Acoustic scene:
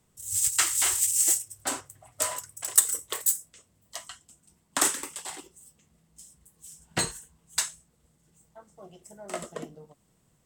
kitchen